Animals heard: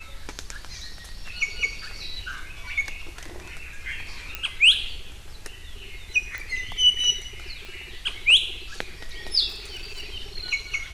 Iiwi